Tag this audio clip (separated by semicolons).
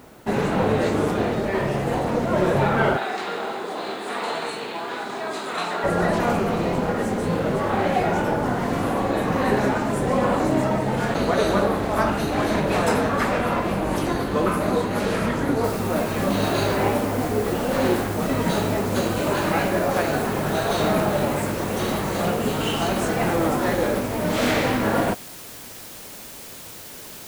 Ambiance; Conversation; Crowded; Enjoyment; OWI; People; Public; Restaurant; Talking